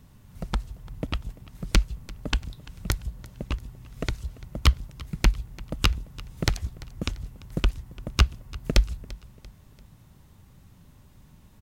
walking footsteps flat shoes tile floor 3
A woman walking in flat shoes (flats) on tile floor. Made with my hands inside shoes in my basement.
female, flat, flats, floor, footsteps, shoes, tile, walking